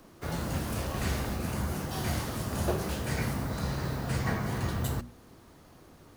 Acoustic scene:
cafe